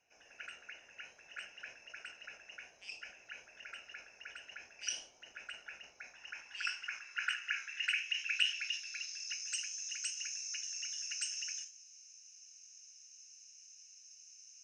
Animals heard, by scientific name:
Dendropsophus minutus, Leptodactylus podicipinus